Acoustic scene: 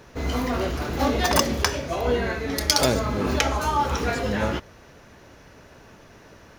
restaurant